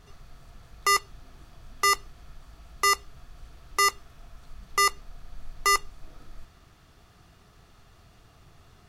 A laptop alarm tone.